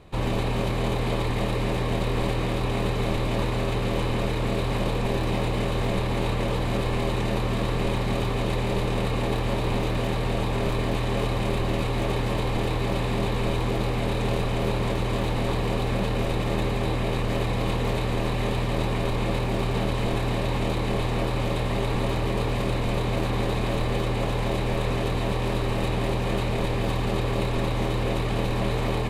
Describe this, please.
Roaring Bathroom Fan
The sound of my bathroom fan grinding away. I like listening to the pulsating tones of it. Sounds kind of like some crazy machine.
Recorded on the Zoom H4N microphones.
bathroom, continuous, fan, grinding, machine, raging, roaring